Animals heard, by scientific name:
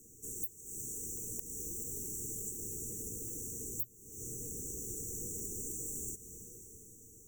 Steropleurus andalusius